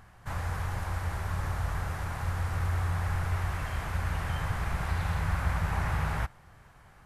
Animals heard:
Gray Catbird